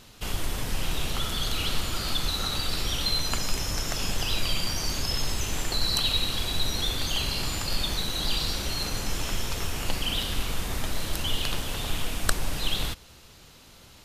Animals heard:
Red-eyed Vireo, Winter Wren